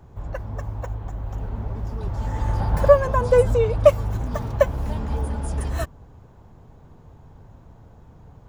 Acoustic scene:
car